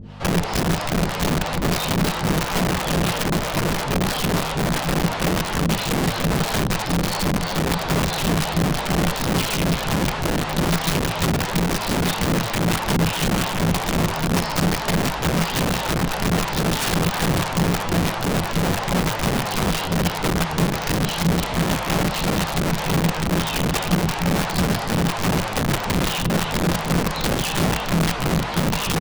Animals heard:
Broad-winged Hawk, Red-eyed Vireo, Unknown Mammal